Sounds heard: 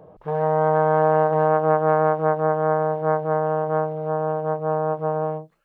brass instrument, musical instrument, music